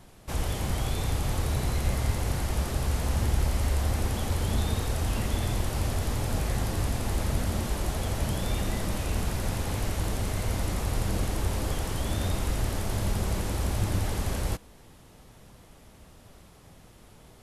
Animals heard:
Eastern Wood-Pewee